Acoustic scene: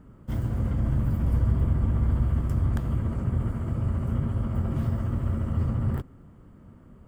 bus